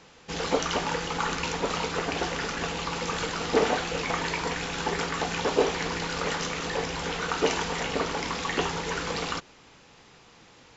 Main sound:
pump